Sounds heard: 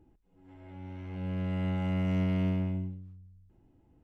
bowed string instrument, musical instrument, music